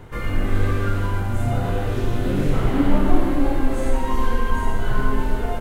minsk klavierimtheater
I am sitting in the lobby of national theater for music in Minsk, Belarus. During preparations for our show I take a rest. sombody is practicing the piano and some women are preparing a buffet a floor underneath.
binaural-recording, natural, piano, space, theater